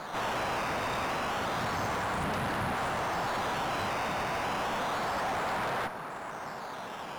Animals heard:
Tufted Titmouse